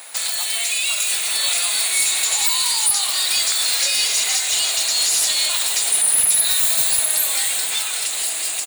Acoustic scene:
street